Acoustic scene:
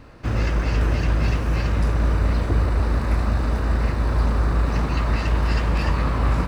street